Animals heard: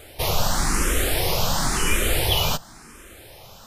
American Robin